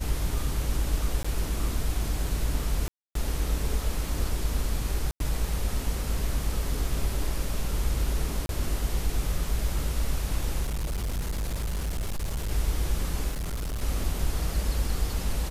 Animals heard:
American Crow, Yellow-rumped Warbler